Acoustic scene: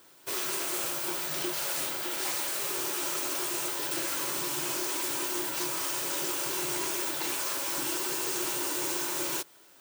restroom